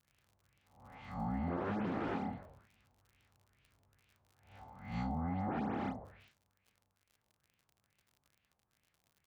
a man who snores so the whole house shakes